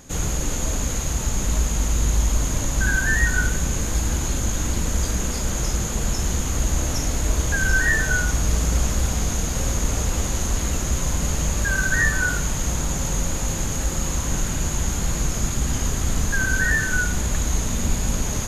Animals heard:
Long-tailed Manakin, Rufous-capped Warbler